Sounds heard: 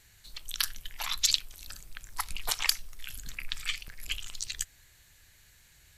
chewing and mastication